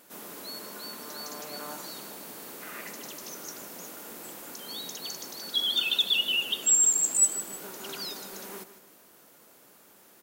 20151113 04.forest.bell
Natural ambiance with singing birds, buzzing insects, a distant sheep bell (you must pay atention). Recorded at 1000 m above the sea on Sierra de las Nieves Natural Park, near Ronda (S Spain), during an unusually warm autumn. Sennheiser MKH60 + MKH30 into Shure FP24 preamplifier, PCM M10 recorder. Decoded to Mid-side stereo with free Voxengo VST plugin
ambiance, autumn, birds, field-recording, forest, insects, mountains, nature, south-spain